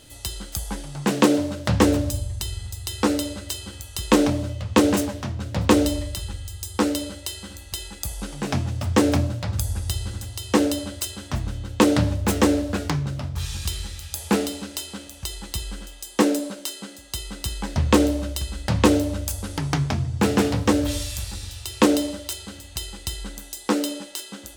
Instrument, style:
drum kit, afrocuban